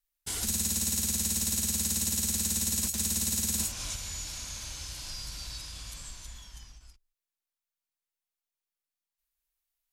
I used fl studio 11 to create this sound. By editing a washing machine's sound and adding drum samples I got this minigun sound.